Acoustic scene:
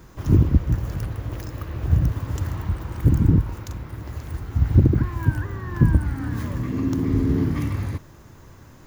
street